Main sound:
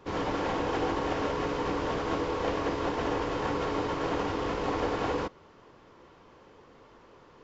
pump